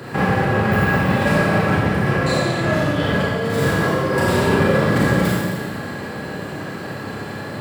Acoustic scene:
subway